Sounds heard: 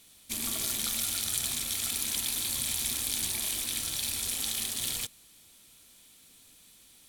sink (filling or washing), domestic sounds and home sounds